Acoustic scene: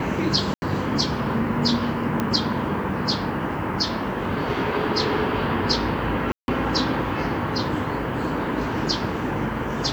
residential area